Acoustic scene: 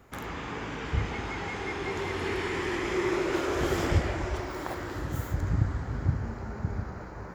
street